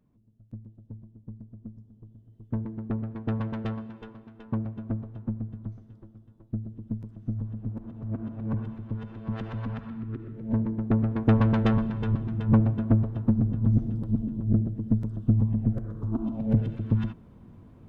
Rhythmic synth pulses
square-wave, pulses